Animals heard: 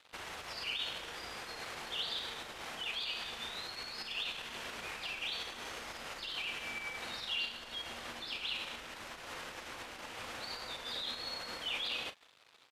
Black-throated Green Warbler, Eastern Wood pewee, Hermit Thrush, Red-eyed Vireo